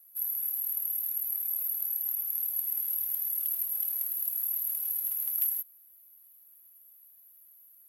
Mangled Tape Fodder (excerpt II: "Four, Four, Four, Four")
A short cassette improvisation, recorded Summer 2013 using two Sony hand-held cassette recorders and two circuit-bent Pioneer cassette recorders.
aeu, avant-garde-a-clue, fodder